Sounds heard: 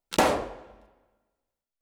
explosion